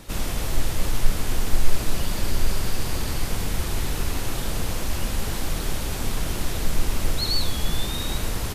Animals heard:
Eastern Wood pewee, Pine Warbler